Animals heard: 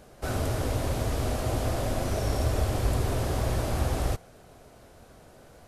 American Crow, Red-winged Blackbird